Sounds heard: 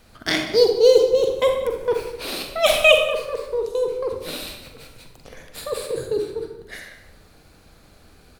laughter, human voice